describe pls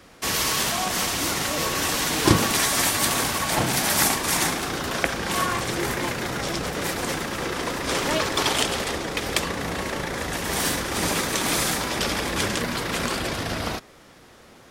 Asda car park
Short sound of the car park at Asda, there's cars driving past, trolleys being wheeled over cobbled paths (big thump noise) and other noises.